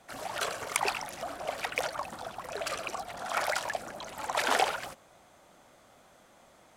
20090826.lake.waves.01
Small waves splash (very softly) in a front-glacier lake (with an impossible name, but see Geotag) in South East Iceland. Shure WL183, FEL preamp, Edirol R09 recorder
lake, field-recording, waves, iceland, water, nature